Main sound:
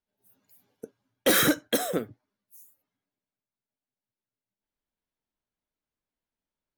cough